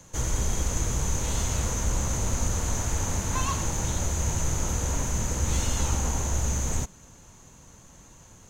neighborhood amb01
Cicadas drone as a man shouts and metal crashes together. A light plane approaches, while a child and a crow make similar calls. The crow continues to caw- then is answered by an electric buzzer. Windchimes gently tinkle. The plane passes overhead. The buzzer and crow have a conversation. We hear from the children again, as the plane fades away.
Recorded from a second story window using a MicroTrack digital recorder and the stock stereo mic.
ambience, buzzer, chime, cicadas, crow, field-recording, neighborhood, plane, suburban